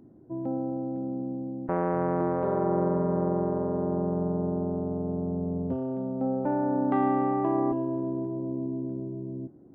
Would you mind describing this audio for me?
Song2 RHODES Do 4:4 120bpms
120, beat, blues, bpm, Chord, Do, HearHear, loop, Rhodes, rythm